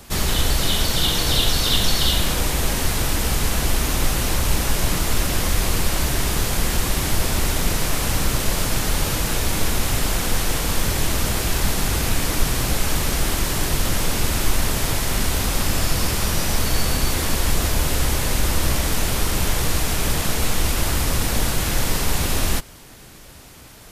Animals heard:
Black-throated Green Warbler, Ovenbird